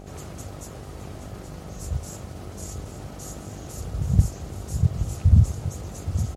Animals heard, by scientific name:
Tettigettalna mariae